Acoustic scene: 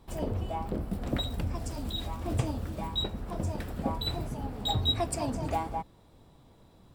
bus